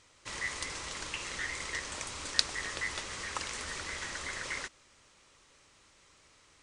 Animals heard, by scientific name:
Boana bischoffi